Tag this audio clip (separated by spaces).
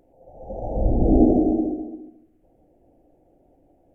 whoosh woosh swoosh funky transition morph cinematic